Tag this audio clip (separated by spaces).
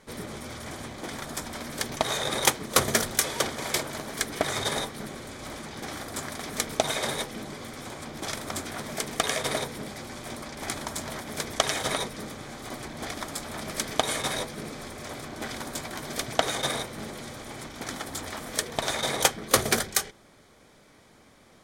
photocopier copies office